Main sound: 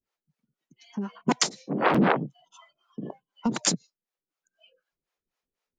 sneeze